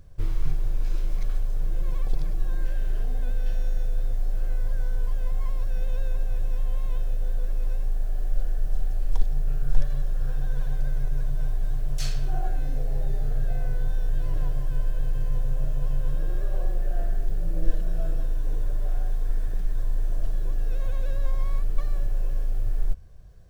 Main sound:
mosquito